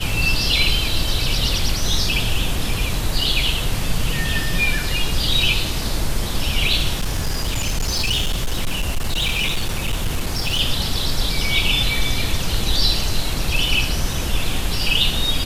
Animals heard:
Black-throated Blue Warbler, Hermit Thrush, Mourning Warbler, Ovenbird, Red-eyed Vireo